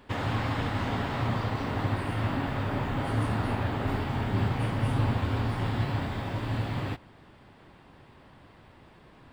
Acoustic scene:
residential area